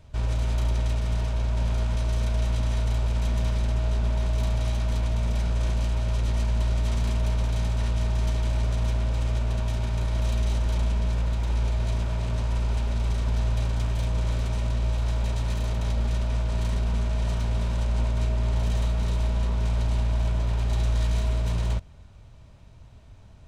The old, ragged ventilation-unit of a Beach House on Bimini Island
Recorded with a Sony PCM-M10